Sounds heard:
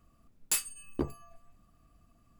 thump and thud